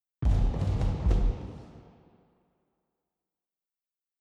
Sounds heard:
fireworks, explosion